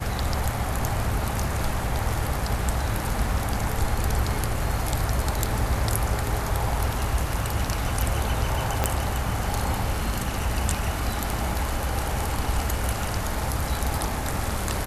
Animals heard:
Northern Flicker